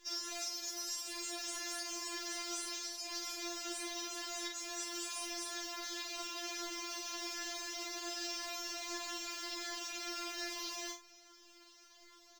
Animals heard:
Rattling Cisticola